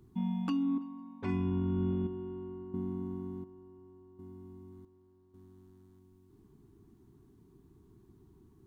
Increasing intro for an announcement with chord in the end. Recorded with Yamaha PF-1000 and Zoom H5, edited with Audacity.
airport, announcement, automated, beginning, gong, intro, platform, railway, station, tannoy, train